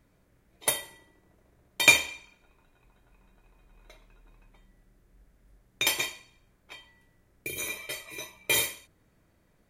What It Is:
Dropping fork on a plate.
Dropping a utensil on a plate.